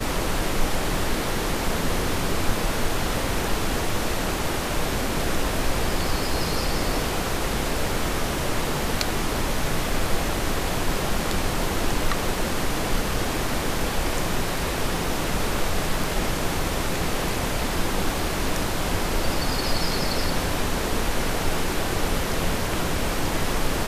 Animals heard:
Yellow-rumped Warbler